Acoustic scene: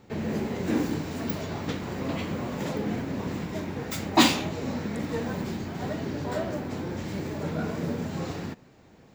subway station